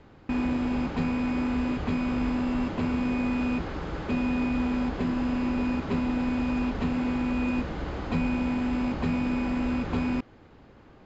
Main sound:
slide rail